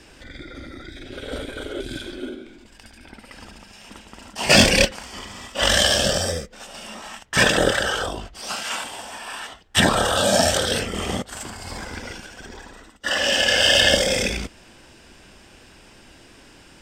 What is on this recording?
I am not looking to be credited at all it's just pure interest. I do this for fun. I did this with my mouth and pitched it down 3 semitones. No other effects were used.